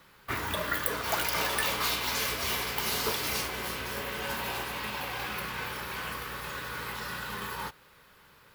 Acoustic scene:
restroom